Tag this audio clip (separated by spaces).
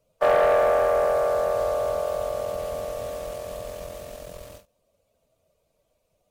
saw blade metal